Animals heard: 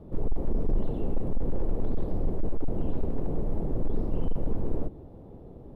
Red-eyed Vireo